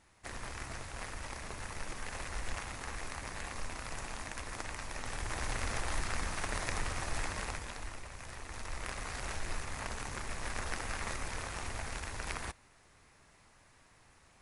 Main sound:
rain